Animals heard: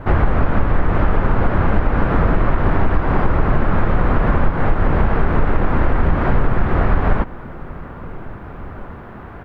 Black-throated Green Warbler